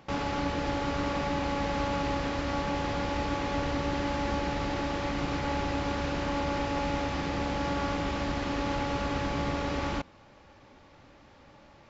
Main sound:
fan